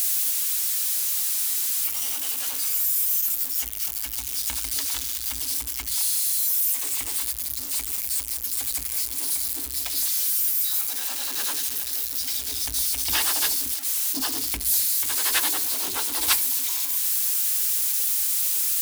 Hyacinthe write print & cursive hard surface edited
write print & cursive hard surface